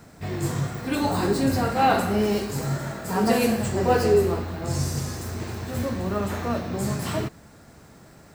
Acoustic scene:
cafe